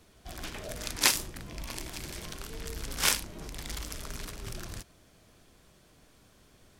Pas sur feuilles mortes
Sound of steps on dead leaves recreated with a plastic bag.
dead-leaves, steps, walking